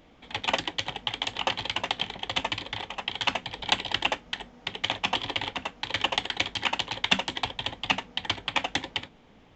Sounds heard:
typing, domestic sounds and home sounds